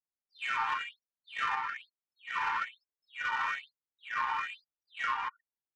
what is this
Lübeck domglocken
the bells of the lubeck cathedral in germany . the sound is a video edited to convert it in audio . recorded with a BlackBerry phone
Dom, field-recording, germany, glocken, lubeck